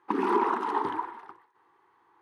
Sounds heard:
splash and splatter, liquid